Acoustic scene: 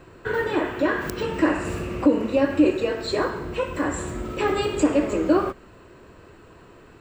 subway station